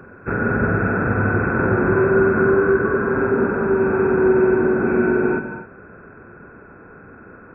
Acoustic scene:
subway station